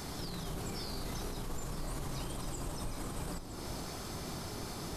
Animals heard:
Rufous-collared Sparrow